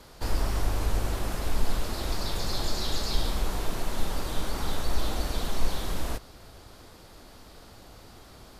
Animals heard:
Ovenbird